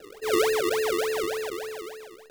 Kicking-effect-9
8-bit, rhythmic-effect, kicks, glitch-effect, glitch